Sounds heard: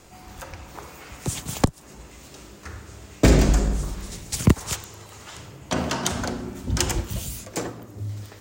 door open close